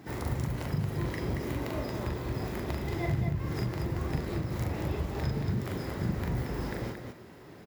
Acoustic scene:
residential area